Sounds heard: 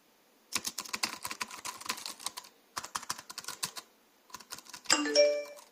keyboard typing, phone ringing